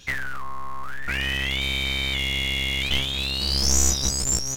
A long series of granular synthesis glitch-style oddness, could be used for interrupted transmissions, tuning in an old radio, galactic strangeness, and the like